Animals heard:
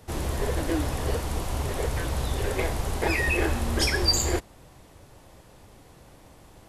Gray Catbird